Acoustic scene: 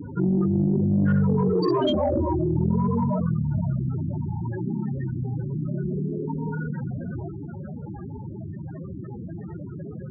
residential area